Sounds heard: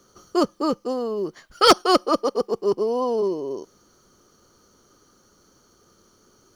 laughter, human voice